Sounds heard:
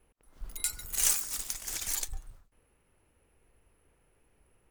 glass